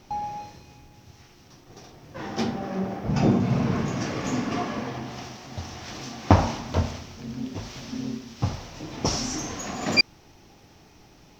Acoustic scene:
elevator